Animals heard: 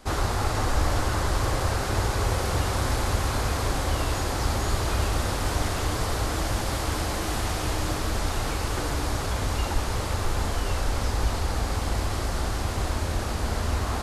Song Sparrow, unidentified bird